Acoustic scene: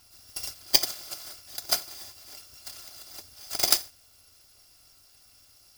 kitchen